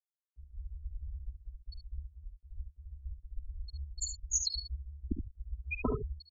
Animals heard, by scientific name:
Gryllus campestris